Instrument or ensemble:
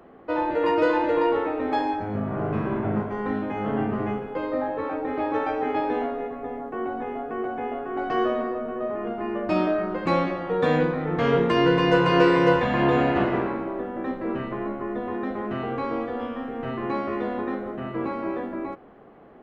solo piano